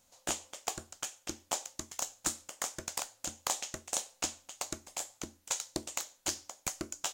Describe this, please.
SHOT HER DOWN2 Percussion
A collection of samples/loops intended for personal and commercial music production. For use
All compositions where written and performed by
Chris S. Bacon on Home Sick Recordings. Take things, shake things, make things.
acapella, acoustic-guitar, bass, beat, drum-beat, drums, Folk, free, guitar, harmony, indie, Indie-folk, loop, looping, loops, melody, original-music, percussion, piano, rock, samples, sounds, synth, vocal-loops, voice, whistle